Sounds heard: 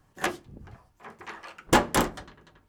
slam, door, domestic sounds and home sounds